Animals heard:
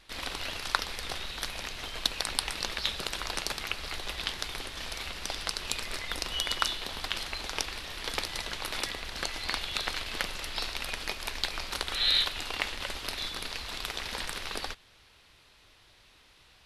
Iiwi, Omao